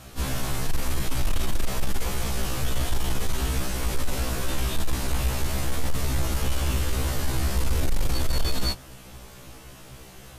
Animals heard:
Black-throated Green Warbler, Red-eyed Vireo